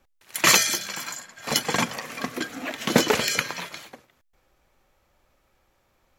bouchnutí se židlí 2
bouchnutí se židlí
wood, slam, chair, wooden